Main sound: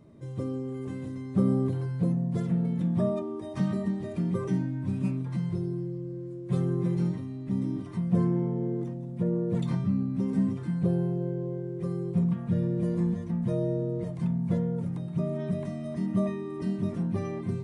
guitar